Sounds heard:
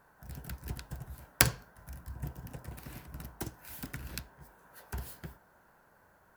phone ringing